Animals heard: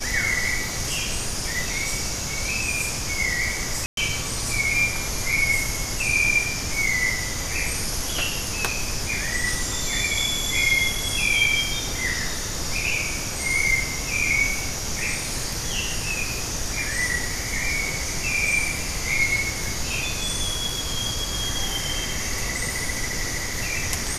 Amazonian Grosbeak, Amazonian Pygmy-Owl, Buff-throated Woodcreeper, Cinnamon-throated Woodcreeper, Ringed Antpipit, Screaming Piha